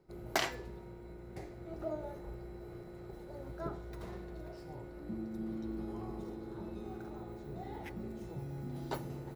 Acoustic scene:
crowded indoor